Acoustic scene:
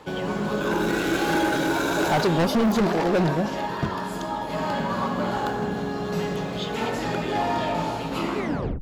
cafe